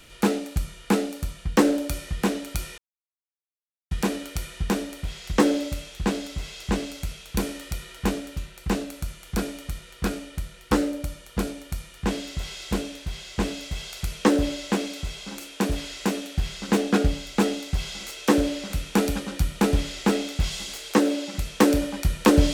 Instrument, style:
drum kit, rock